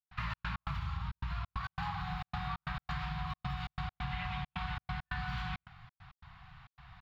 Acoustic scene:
cafe